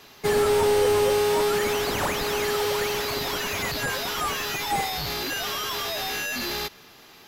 Radio Glitch SFX
8-Bit, broken, C64, distort, error, Glitch, Lo-Fi, machine, program, radio, robot